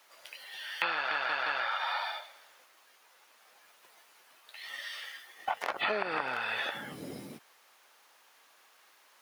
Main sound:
sigh